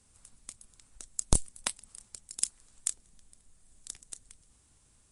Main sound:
fire